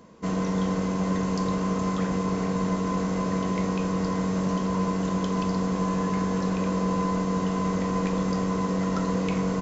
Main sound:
pump